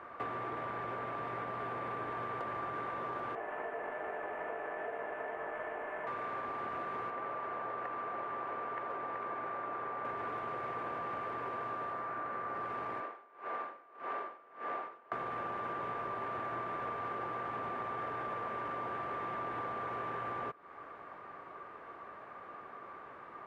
Sounds of a space heater running